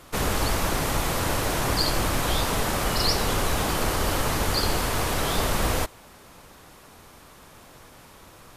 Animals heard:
Dusky Flycatcher